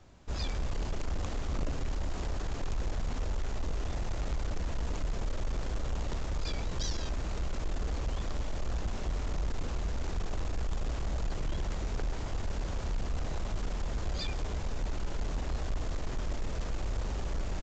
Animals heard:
Hawaii Amakihi, House Finch